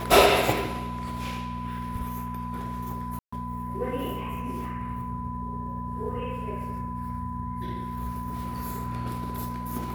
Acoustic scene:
elevator